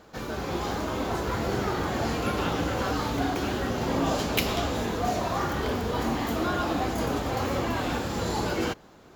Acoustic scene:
restaurant